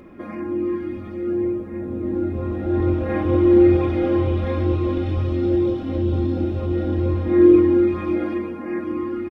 Ambient Atmos Space Pad
Sampled a previous track I created. Looped 2 sections, added fx etc... Enjoy!
ambient, atmos, atmosphere, background, loop, pad